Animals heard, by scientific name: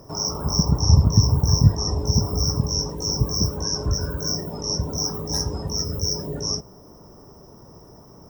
Eumodicogryllus bordigalensis